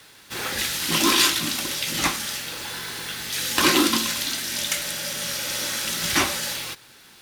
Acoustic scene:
restroom